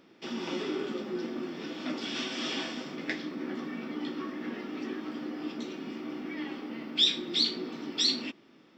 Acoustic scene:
park